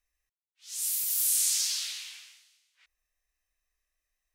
Slow Airy Woosh - RicRob - NM 6
Woosh made with Noise Maker Synth
Edited in Cubase Pro 10
Ricardo Robles
Música & Sound FX
Airy, FX, High, Noise, Sound, Woosh